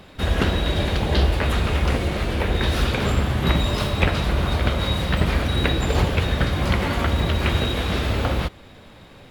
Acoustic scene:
subway station